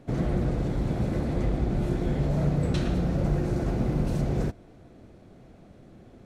Room Tone - Laundromat at Night
This recording was recorded on an iphone. Centralized in the laundromat.
Minimal washer use, mainly dryers going.
There are some distant conversations happening and people walking past.